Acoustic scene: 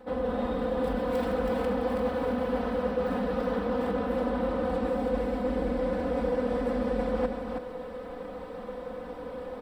subway station